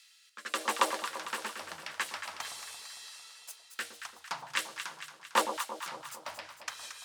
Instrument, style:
drum kit, rock